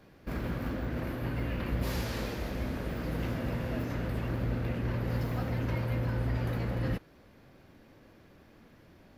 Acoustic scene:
subway station